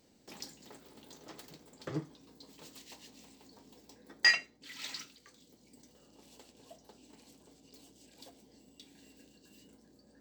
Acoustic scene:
kitchen